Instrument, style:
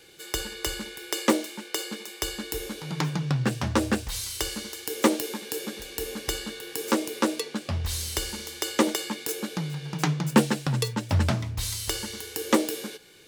drum kit, afrocuban